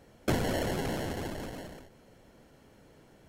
Retro, Explosion 02
Retro, explosion!
This sound can for example be triggered when a target is destroyed - you name it!
If you enjoyed the sound, please STAR, COMMENT, SPREAD THE WORD!🗣 It really helps!
no strings attached, credit is NOT necessary 💙
Blow, Blow-Up, Bomb, Boom, Death, Demolish, Destroy, Destruct, Detonate, Explode, Explosion, Game, Retro, Up